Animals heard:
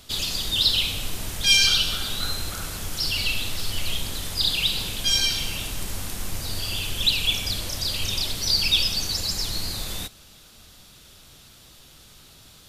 American Crow, Blue Jay, Chestnut-sided Warbler, Eastern Wood pewee, Ovenbird, Red-eyed Vireo